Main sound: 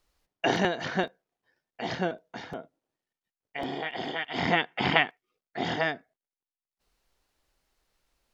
throat clearing